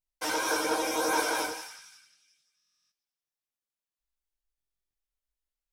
Retro Game Sounds SFX 171
sound-design, soundeffect, gameaudio, gameover, audio, freaky, shooting, electronic, weapon, effect, gamesound, gun, sounddesign, sfx